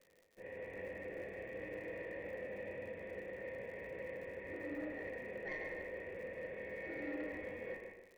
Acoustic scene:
subway